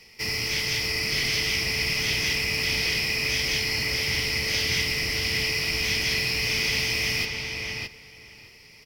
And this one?
Nighttime ambiance with lots of bugs (mostly cicadas, I think). Recorded in stereo.
cicadas, field-recording, night